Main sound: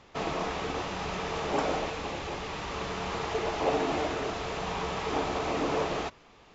pump